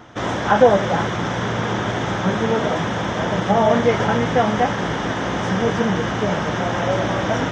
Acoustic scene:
subway